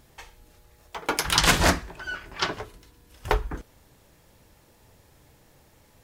Wooden Door Open 1
Wooden Door Closing Slamming open